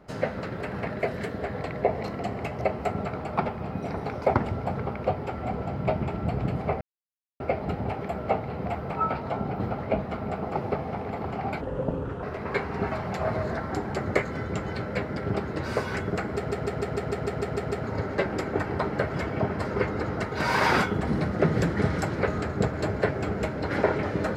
outdoor escalator BART station 24 + Mission streets